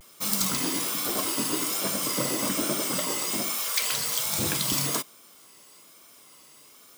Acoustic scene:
restroom